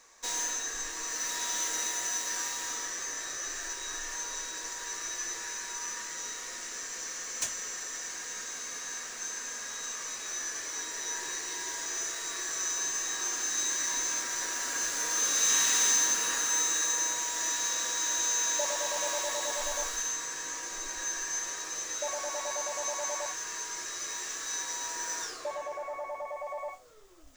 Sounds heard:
light switch, phone ringing, vacuum cleaner